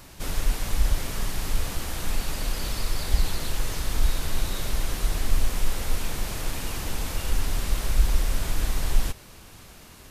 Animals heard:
Mountain Chickadee, Yellow-rumped Warbler